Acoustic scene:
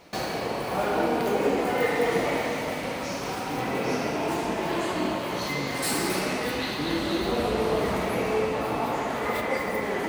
subway station